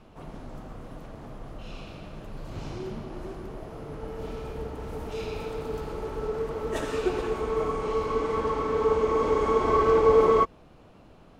Paris Metro 002 Rear
This pack contains recordings that were taken as part of a large project. Part of this involved creating surround sound tracks for diffusion in large autidoria. There was originally no budget to purchase full 5.1 recording gear and, as a result, I improvised with a pair of Sony PCM D50 portable recorders. The recordings come as two stereo files, labelled "Front" and "Rear". They are (in theory) synchronised to one another. This recording was taken in the Paris Metro (Underground).